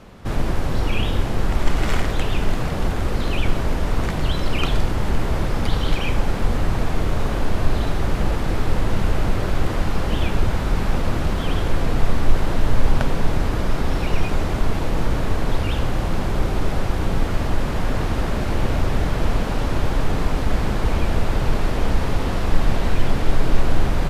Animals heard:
Red-eyed Vireo